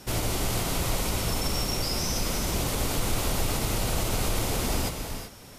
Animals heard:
Black-throated Green Warbler